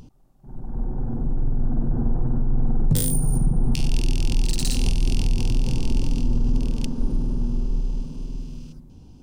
flips and snaps
A strange little sound effect cut together from processed recordings of hums, coin flips, and finger snaps in studio.
ambient, drone, bass, coin